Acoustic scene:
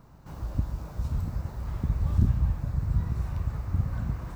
residential area